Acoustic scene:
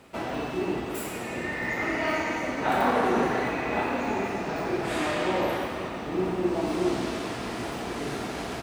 subway station